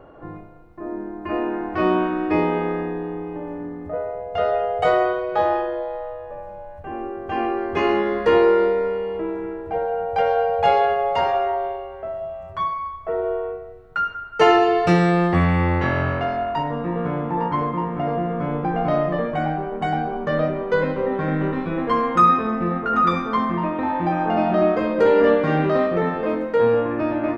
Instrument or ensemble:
solo piano